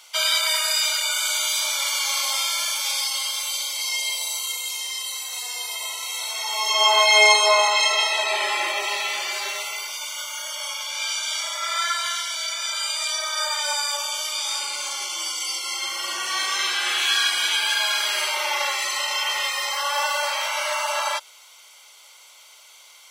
07 chant bunker (06 reverse, harmonic adder, reverb)
strange sound design. Sixth step of processing of the bunker singing sample in Ableton.
abstract, effect, freaky, future, fx, High-pitched, reverb, sci-fi, sfx, sound-design, sounddesign, soundeffect, strange, weird